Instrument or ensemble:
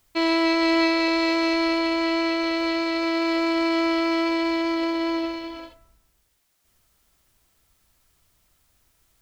violin